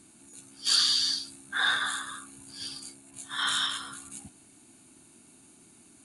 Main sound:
sniff